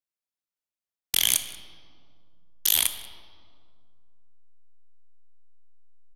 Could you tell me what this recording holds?
Winding up a kitchen clock. Recorded straight to the pc, I added some reverb later.
winding-up, windup